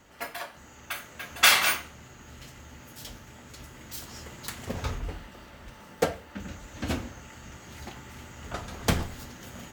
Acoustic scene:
kitchen